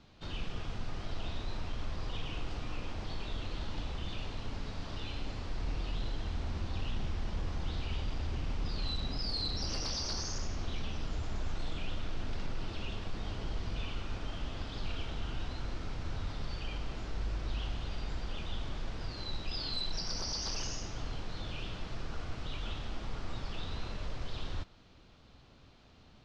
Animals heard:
Black-throated Blue Warbler, Black-throated Green Warbler, Blackburnian Warbler, Eastern Wood pewee, Red-eyed Vireo